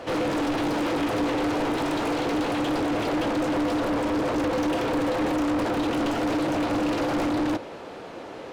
fs-RainOnGlass-4
Continuous raindrops on glass window. Recorded on Zoom H4. Light compression.
glass, field-recording, weather, rain, sample, natural